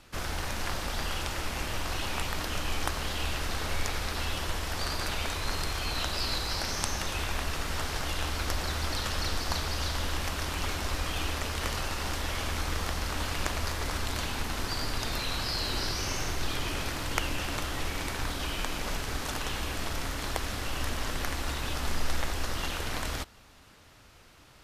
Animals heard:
Black-throated Blue Warbler, Eastern Wood pewee, Ovenbird, Red-eyed Vireo